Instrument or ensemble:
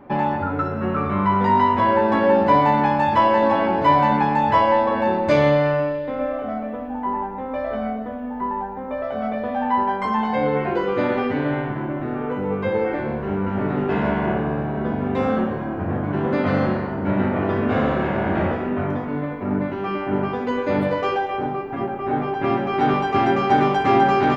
solo piano